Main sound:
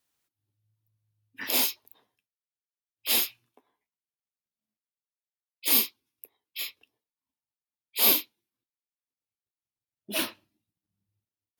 sniff